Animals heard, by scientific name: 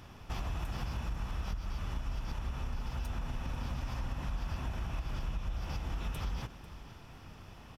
Pterophylla camellifolia